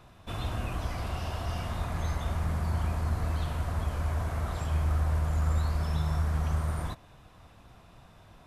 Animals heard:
Red-eyed Vireo, Song Sparrow